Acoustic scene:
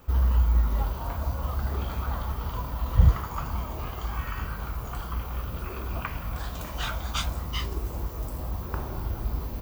park